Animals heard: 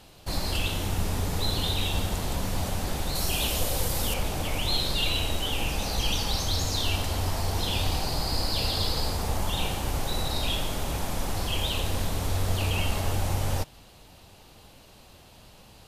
Chestnut-sided Warbler, Eastern Wood pewee, Pine Warbler, Red-eyed Vireo, Scarlet Tanager